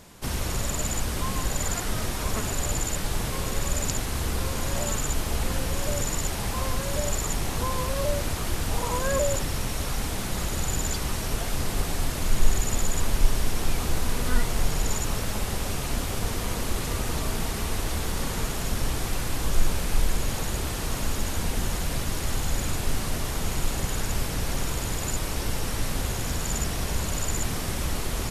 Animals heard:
Gray Crowned-Crane